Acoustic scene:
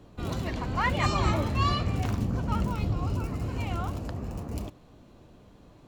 residential area